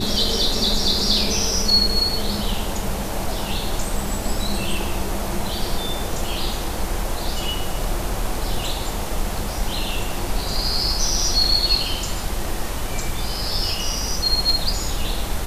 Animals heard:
Black-capped Chickadee, Black-throated Green Warbler, Hermit Thrush, Ovenbird, Red-eyed Vireo